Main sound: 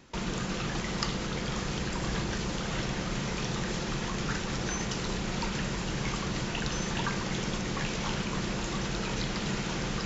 pump